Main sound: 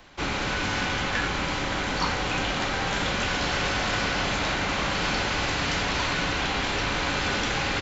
pump